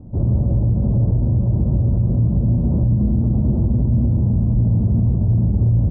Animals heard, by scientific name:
Neotibicen robinsonianus